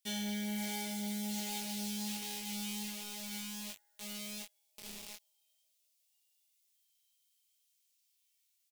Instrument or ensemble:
harpsichord